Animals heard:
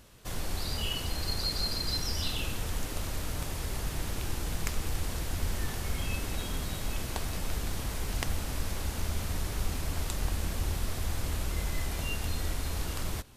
Hermit Thrush, Red-eyed Vireo, Yellow-rumped Warbler